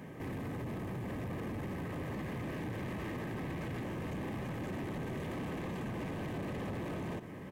Wind blowing through trees in my woods.
tree, blow, wind